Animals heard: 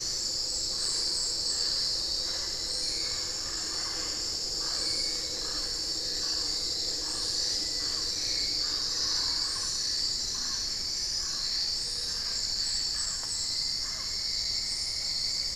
Cinnamon-throated Woodcreeper, Hauxwell's Thrush, Mealy Parrot